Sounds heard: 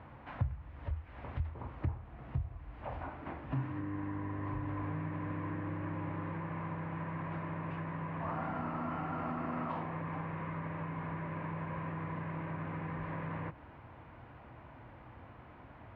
coffee machine, footsteps, microwave